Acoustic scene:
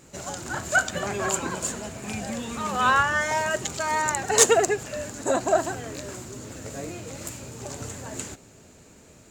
park